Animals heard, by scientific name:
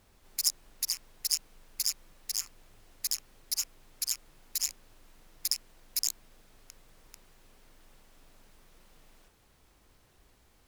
Thyreonotus corsicus